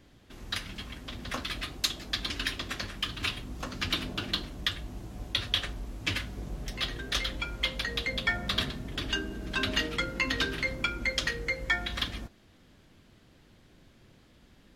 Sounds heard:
keyboard typing, phone ringing